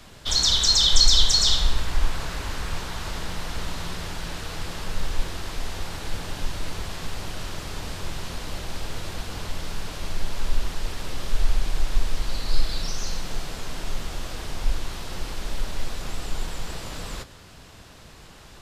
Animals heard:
Black-and-white Warbler, Magnolia Warbler, Ovenbird